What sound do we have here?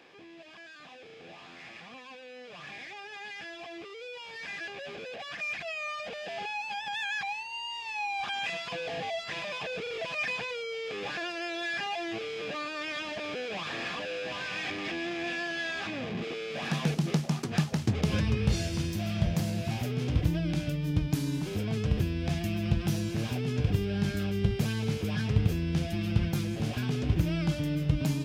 Backward Guitar Riff 1
1973 Fender Stratocaster guitar recorded thru 1972 Marshall Plexi head mic'd with a Sennheiser 421 through a Spectra Sonics 110 Mic Pre compressed with Urei LA-3 and recorded on a 2" Analog 3M 24-track recorder at 30IPS. Artist is Ajax